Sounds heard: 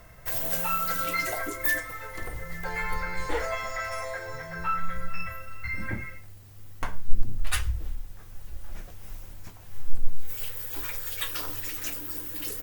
phone ringing, running water